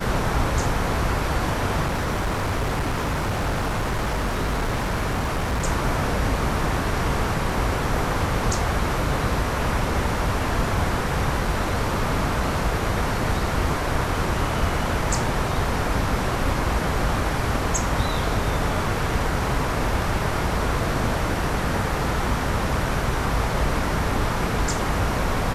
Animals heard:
unidentified bird